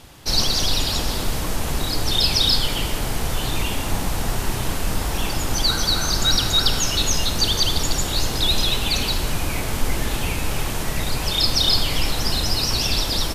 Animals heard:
American Crow, Indigo Bunting, Mourning Warbler, Red-eyed Vireo, Yellow-rumped Warbler